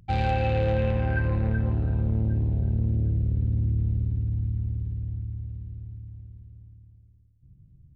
A short ambient musical effect to illustrate an uncovering of a dark mystery :)
atmosphere, calm, dark, effect, electronic, free, fx, game, mystery, soundscape, soundtrack